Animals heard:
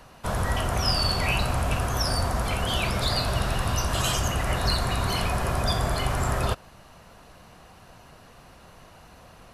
Common Grackle, Gray Catbird